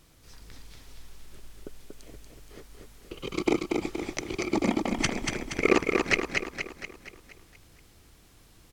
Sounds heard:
tools